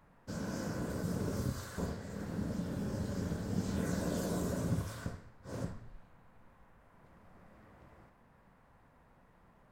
roofing works with propane burner. You can use it also for a hot air balloon Recorder with Zoom H4N.